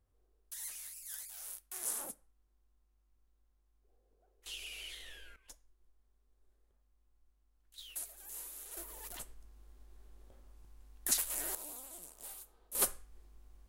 A man kissing this great platform for free sounds :*
funny, human